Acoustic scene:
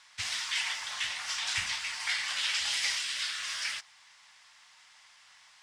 restroom